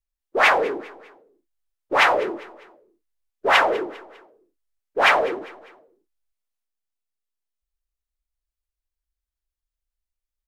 f Synth Whoosh 13
Swing stick whooshes whoosh swoosh
stick, swoosh, whoosh, Swing, whooshes